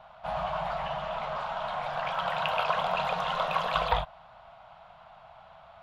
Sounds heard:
running water, toilet flushing